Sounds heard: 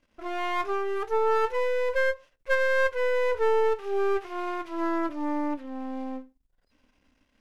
wind instrument and woodwind instrument, musical instrument, music